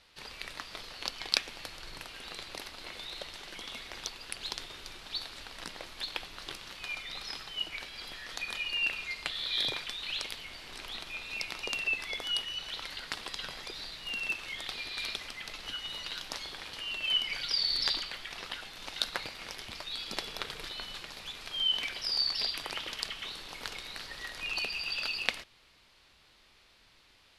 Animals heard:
Apapane, Iiwi